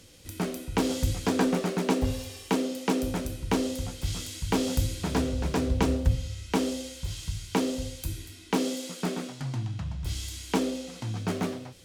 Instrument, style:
drum kit, rock